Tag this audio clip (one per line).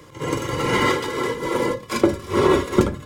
toilet
scraping
ceramic
scrape
grinding
grind
drag